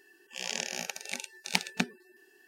Taking a step on the creaky floor, almost sounds like a creaky door closing.Recorded with a Rode NTG-2 mic via Canon DV camera, edited in Cool Edit Pro.
hardwood-floor, walking, creak